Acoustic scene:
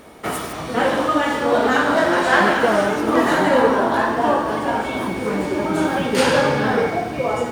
crowded indoor